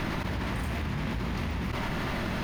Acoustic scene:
street